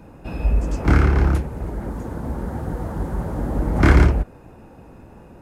Storm Eunice from Open Window with Rattling Fluttering Roof Foil
Processed with compressor, limiter and EQ in Ableton Live 11.1, to make the sound fuller and more realistic.
In February 2022, storm Eunice blew across Europe, incl. here in the southern Limburg province of the Netherlands. Recorded from a room in a house, near a partly opened (tilted) window. A defining sound is the rattling, fluttering noise of a loosened foil underneath roof tiles.
wind, cyclone, gusts, storm-eunice, climate, open-window